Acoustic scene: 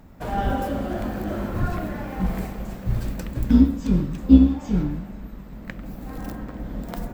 elevator